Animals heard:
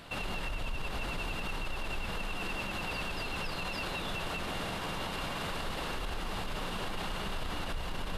Cabanis's Ground-Sparrow